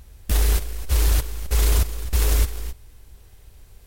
generated white noise using CoolEdit. a rythmic pulse applied (by negatively amplifying at regular intervals).
synthetic, noise, white, rhythm